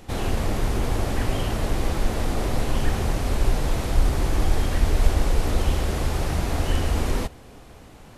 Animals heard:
Red-eyed Vireo